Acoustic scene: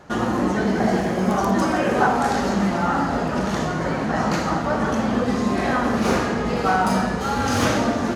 crowded indoor